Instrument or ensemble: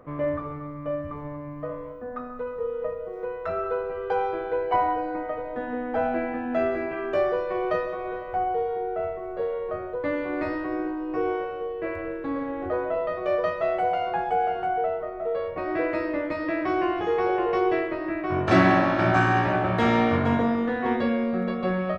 solo piano